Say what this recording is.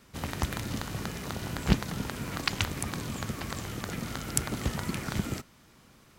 recording of a pottetd plant in a sink.
the pieces of bark etc. in the soil make sounds like
birds, insects or motorbikes while soaking up the water.
recorded using a zoom h2 lying on the soil, no further
processing except normalizing.
crackling, field-recording, nature, soaking, water